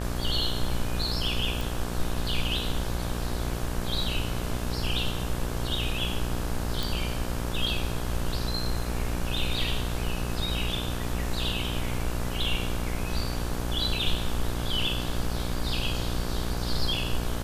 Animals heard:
Ovenbird, Red-eyed Vireo